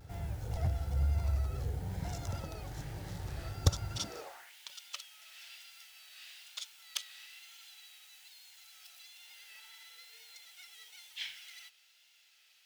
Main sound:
mosquito